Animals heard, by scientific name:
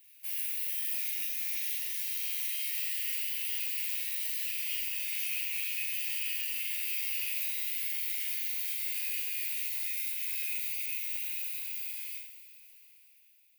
Roeseliana roeselii